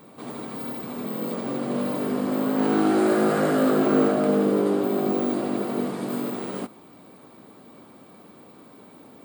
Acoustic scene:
bus